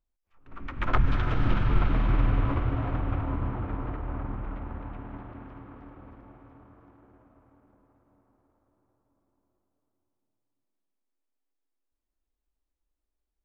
Sound design cinematic drone sweep with dark dragging or pulsating.
dark, drone, pulsating, sweep, trailers, whoosh, dragging, sound, sound-design, hits, swish, cinematic, design, stings, filmscore